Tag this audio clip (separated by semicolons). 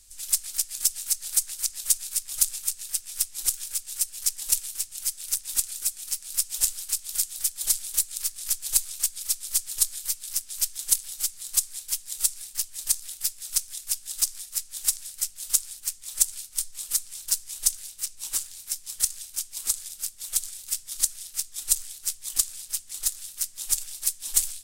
Cooking; Foley; Home; House; Household; Indoors; Kitchen; Percussion